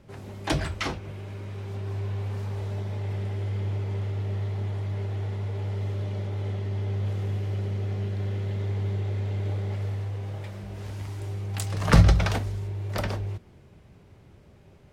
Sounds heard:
door open close, microwave, window open close